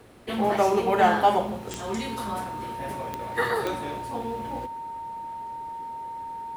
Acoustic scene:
crowded indoor